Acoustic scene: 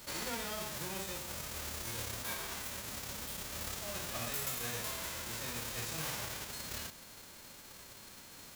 crowded indoor